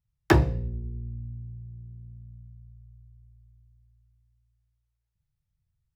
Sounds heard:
bowed string instrument, musical instrument, music